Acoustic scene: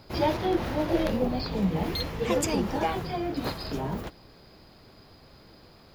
bus